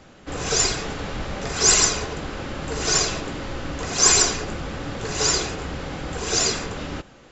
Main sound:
slide rail